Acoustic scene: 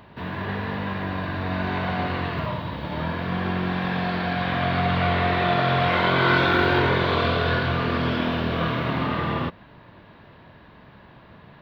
residential area